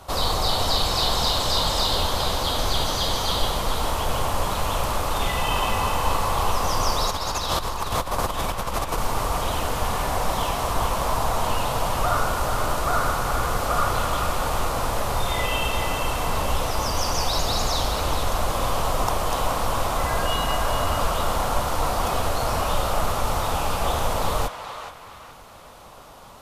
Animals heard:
American Crow, Chestnut-sided Warbler, Ovenbird, Red-eyed Vireo, Wood Thrush